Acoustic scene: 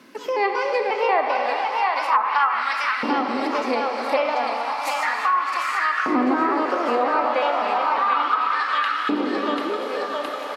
park